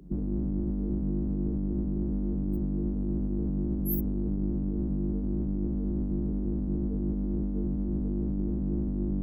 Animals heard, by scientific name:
Pholidoptera macedonica